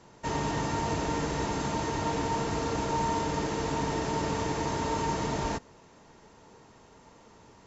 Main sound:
fan